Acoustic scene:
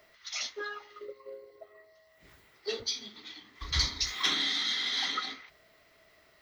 elevator